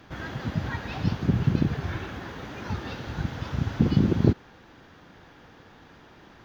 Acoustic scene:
residential area